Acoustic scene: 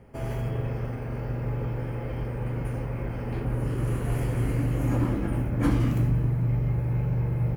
elevator